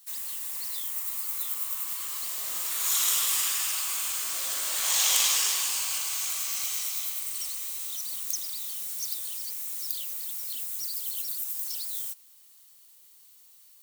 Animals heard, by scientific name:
Metaplastes ornatus